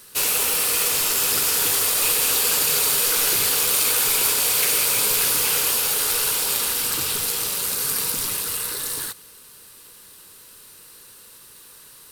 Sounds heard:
sink (filling or washing), water tap and faucet, domestic sounds and home sounds